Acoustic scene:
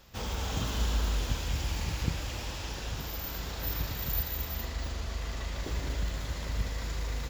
street